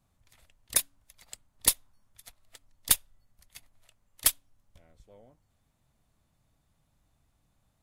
nailgun firing without nails.